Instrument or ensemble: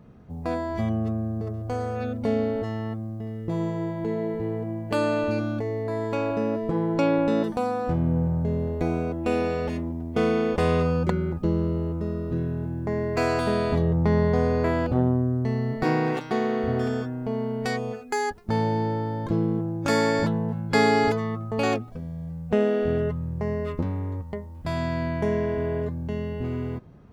acoustic guitar